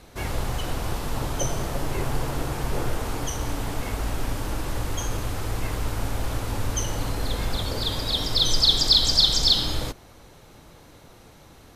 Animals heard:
Ovenbird, Red-breasted Nuthatch, Rose-breasted Grosbeak